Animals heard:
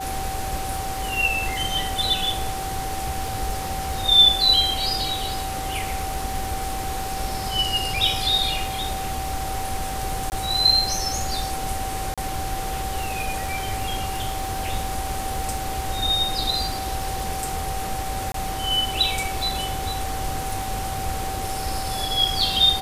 Hermit Thrush, Orange-crowned Warbler